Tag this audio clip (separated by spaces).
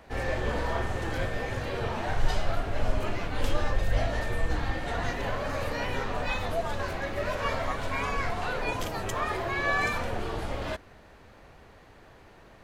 Animals chatting deck dining dishes Farm-yard jolly Livestock OWI Peaceful people plates play Play-ground silverware